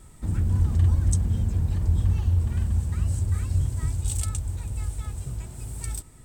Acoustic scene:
car